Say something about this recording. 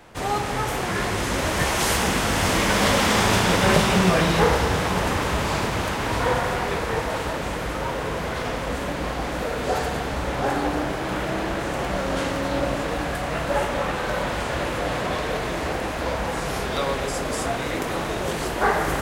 Place Soundsphere
A Bruxelles place, a Wednesday evening.
ambience, ambient, background, field-recording, soundscape